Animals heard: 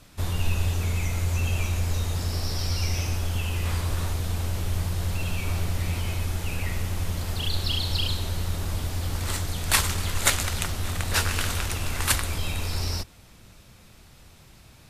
American Robin, Black-and-white Warbler, Black-throated Blue Warbler, Mourning Warbler